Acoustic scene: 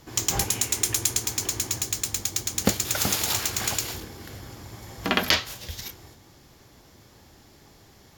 kitchen